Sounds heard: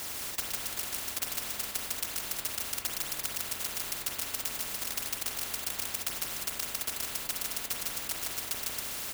run